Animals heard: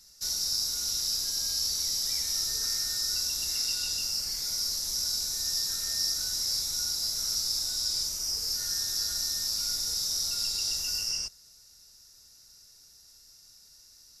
Amazonian Motmot, Gray Antbird, Little Tinamou, White-throated Toucan